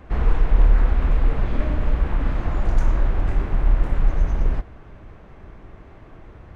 Stadt - Winter, Morgen, Straße
Urban ambience recorded in winter, in the morning hours on a street in Berlin
ambience, Berlin, field-recording, morning, street, winter